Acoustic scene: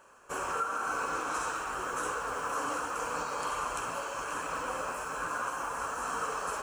subway station